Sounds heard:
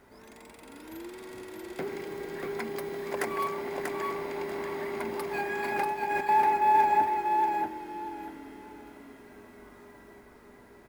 printer, mechanisms